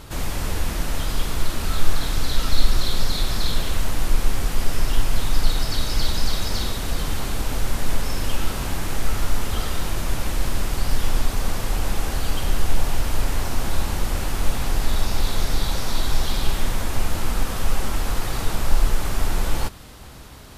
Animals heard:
American Crow, Ovenbird, Red-eyed Vireo